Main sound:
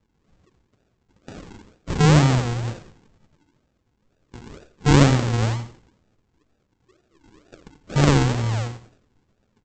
sigh